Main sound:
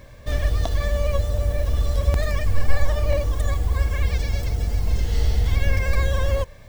mosquito